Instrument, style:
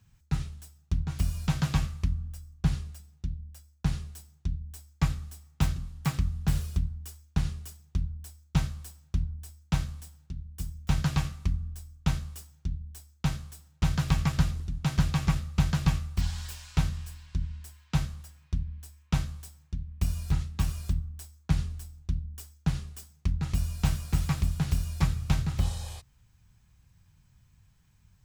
drum kit, rock